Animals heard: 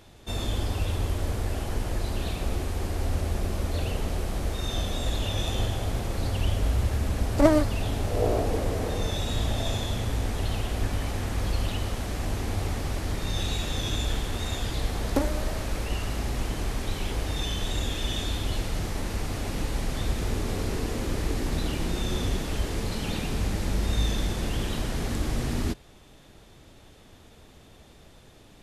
Blue Jay, Red-eyed Vireo